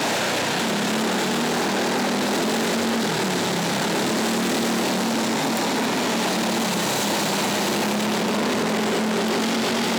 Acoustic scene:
street